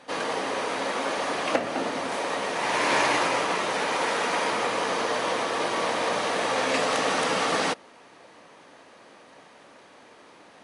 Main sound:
hammer